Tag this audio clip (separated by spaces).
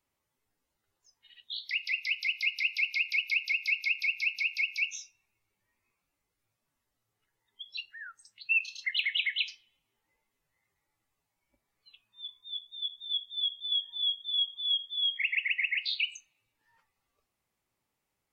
birdsong field-recording night spring